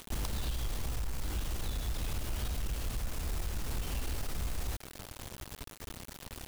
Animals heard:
Red-eyed Vireo